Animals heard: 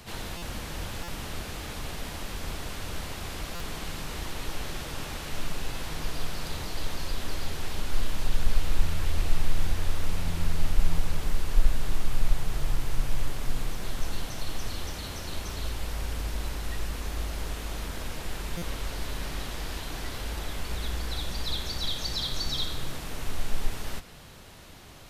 Ovenbird